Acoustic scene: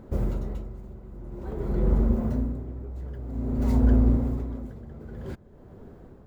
bus